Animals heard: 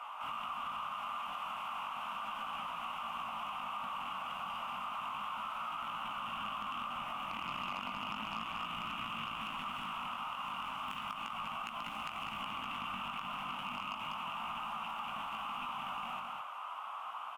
Black-throated Green Warbler